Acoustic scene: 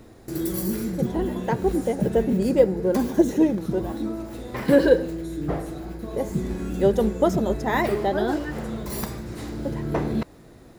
restaurant